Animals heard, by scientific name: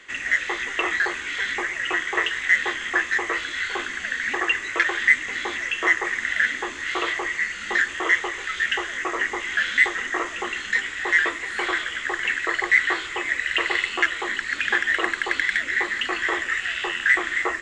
Boana bischoffi, Boana faber, Dendropsophus nahdereri, Leptodactylus latrans, Physalaemus cuvieri, Scinax perereca, Sphaenorhynchus surdus